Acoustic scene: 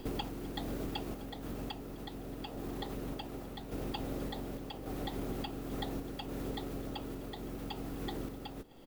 car